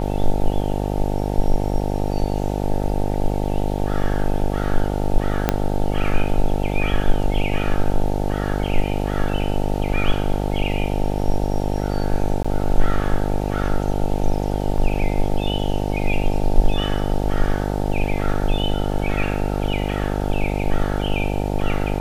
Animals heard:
American Crow, American Robin, Black-throated Green Warbler, Chimney Swift